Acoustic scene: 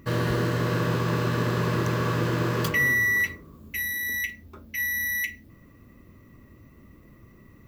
kitchen